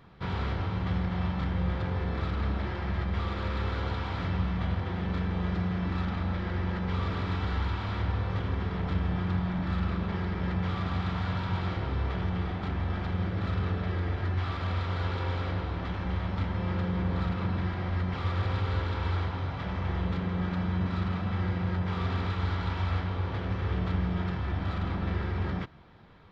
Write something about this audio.
stamp loop2 by Lisa Hammer
This is a great soundscape for a horror film or post-apocalypse scene. I recorded a stamp machine at the post office then added layers of creepy drones. The listener is meant to be put on edge from the grating sounds, but some people might find that it puts them into a trance.
horror, macabre, spectre, phantom, sinister, terrifying, suspense, Gothic, fear, haunted, spooky, ominous, shady, drone, dramatic, scary, frightful, terror, soundtrack, thrill, imminent, soundscape, dark, creepy, drama, anxious, film, phantasm, deep